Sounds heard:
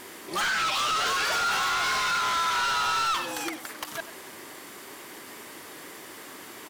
cheering, human group actions, shout, human voice